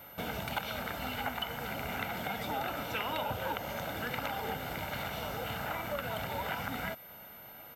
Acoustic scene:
park